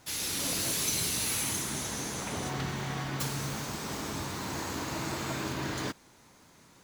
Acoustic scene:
bus